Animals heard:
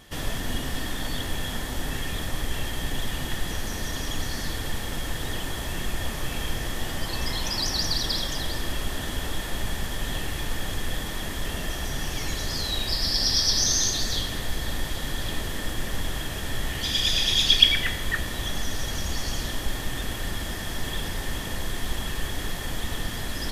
American Robin, Black-throated Blue Warbler, Chestnut-sided Warbler, Hermit Thrush, Yellow-rumped Warbler